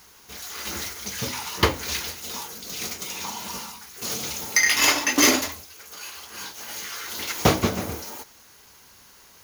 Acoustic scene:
kitchen